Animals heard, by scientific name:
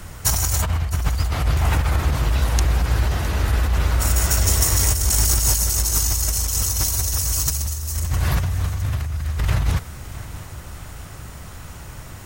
Gomphocerippus rufus